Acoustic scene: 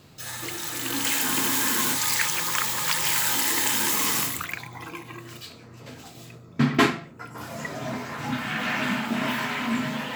restroom